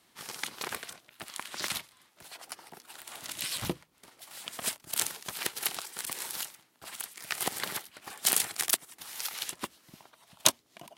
Office File Folder
akten, aktenordner, equipment, fax, file-folder, files, handling, home-office, office, ordner, paper, sort-by, staples, work